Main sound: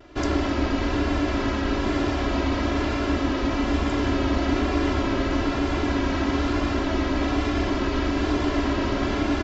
pump